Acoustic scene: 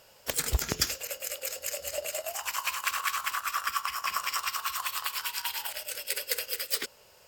restroom